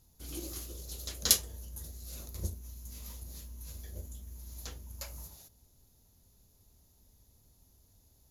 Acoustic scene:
restroom